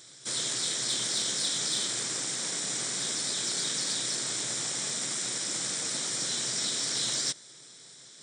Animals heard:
Ovenbird